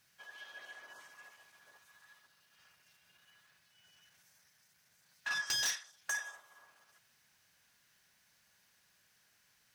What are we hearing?
The sound of an (empty) missile head being hit against another during manufacturing. Cleaned up with iZotope RX7 Standard and Neutron 2.
Could be used for factory sound or something in a forge? Have fun with it!
ammunition, factory, industrial, metal, military, missile, steel, warfare, weapon